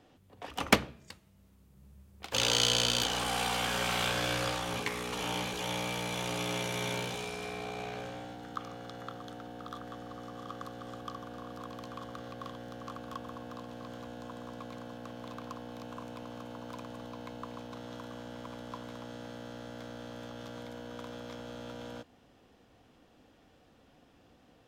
Maquina de café Nespresso
caf, coffe, machine, maquina, nespresso